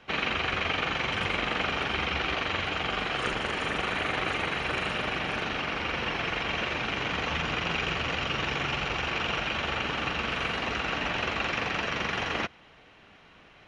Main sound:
jackhammer